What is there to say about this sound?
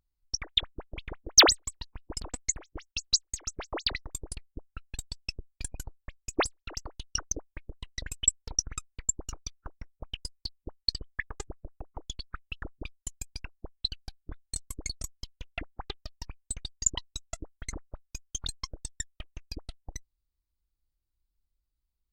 Computer talking through phase modulation in puredata